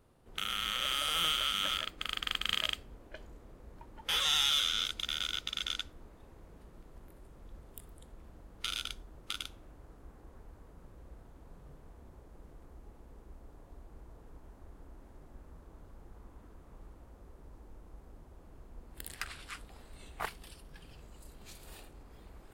grincement de deux arbres forêt près d'Angers un jour de tempête
two trees creaking recorded in a forest near Angers, France by a stormy day